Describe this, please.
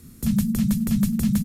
STEREO HORSE
fx, loop